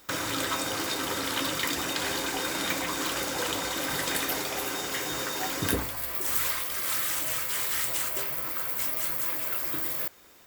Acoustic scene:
restroom